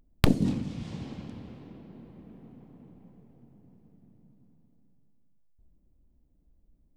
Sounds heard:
fireworks, explosion